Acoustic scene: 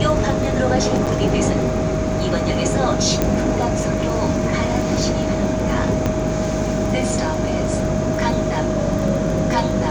subway